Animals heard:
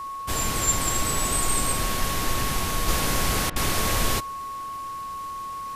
Golden-crowned Kinglet